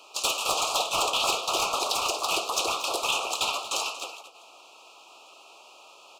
Small applause (~30 people)
group, crowd, acclaim, clap, applauding, claps, cheer, applause, cheering, hand-clapping, clapping, audience, small, applaud